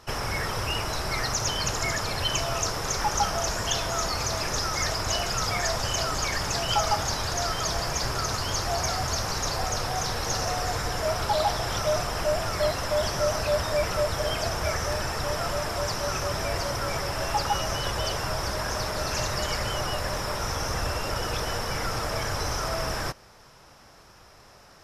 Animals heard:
Dideric Cuckoo, Emerald-spotted Wood-Dove